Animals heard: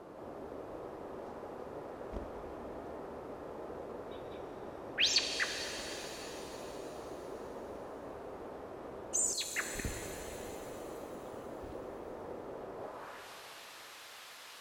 American Robin